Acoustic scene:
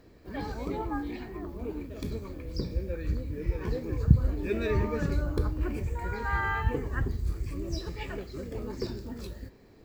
park